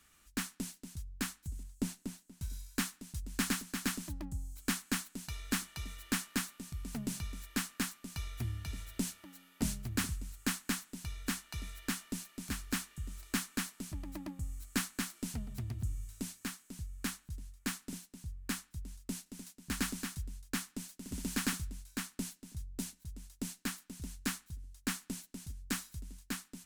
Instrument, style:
drum kit, latin